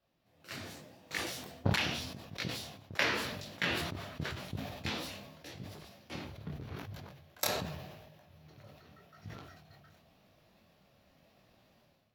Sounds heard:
footsteps, light switch